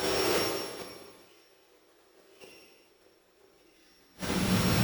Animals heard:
Red-eyed Vireo